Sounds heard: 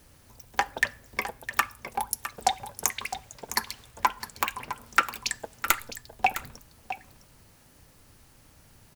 drip, liquid